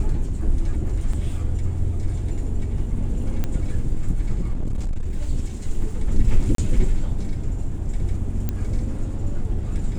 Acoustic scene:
bus